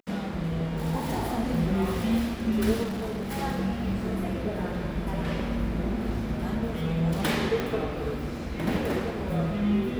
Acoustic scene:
cafe